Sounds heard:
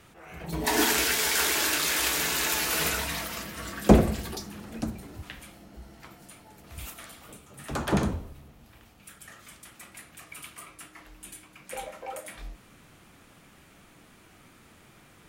door open close, keyboard typing, phone ringing, toilet flushing